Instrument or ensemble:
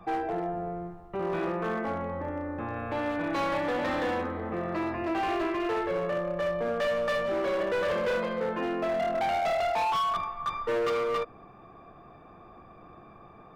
solo piano